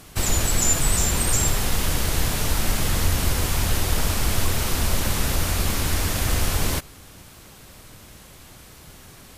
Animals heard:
Blackburnian Warbler